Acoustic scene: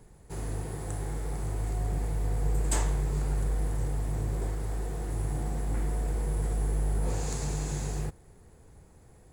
elevator